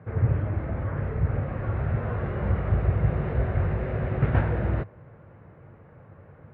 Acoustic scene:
residential area